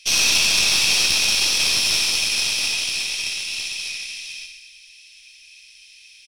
Me making a "pshhhhhhhhhhhhhhhhhhhhhhh" sound to simulate a gas leak.
gas, human, leak, leaking, male, psh, vocal, voice